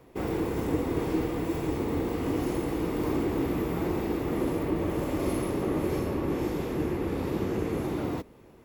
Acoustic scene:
subway